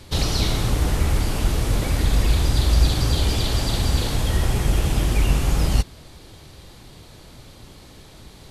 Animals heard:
Gray Catbird, Ovenbird